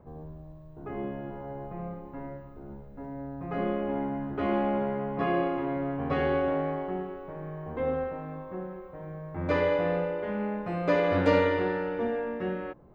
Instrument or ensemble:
solo piano